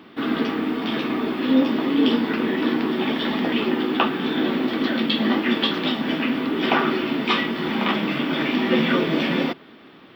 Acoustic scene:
park